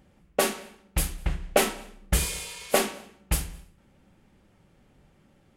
Rock beat loop 18 - 1-4 rock and fill - REMIX 1
Made the kick lower in fq and tried to make the drums sound more 60's soul.
remix, drum, soul